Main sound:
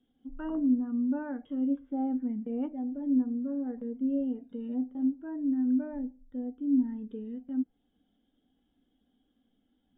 mosquito